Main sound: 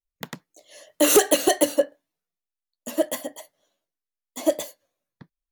cough